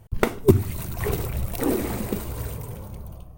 Carlos R - Diving in a Pool
Sound of a person diving into a pool.
Diving, MUS152, Swimming